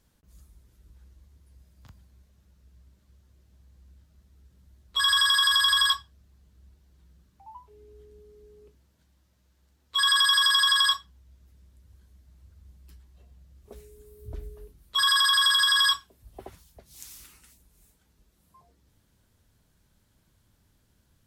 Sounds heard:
phone ringing